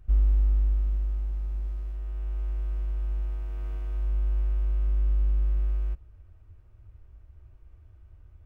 Live record of noise and hum from my computer. Recorded EMI radiation...